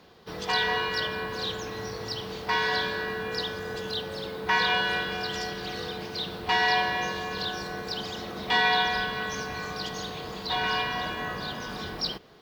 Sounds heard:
church bell, bell